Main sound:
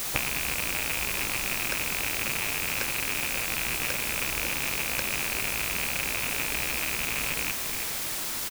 valve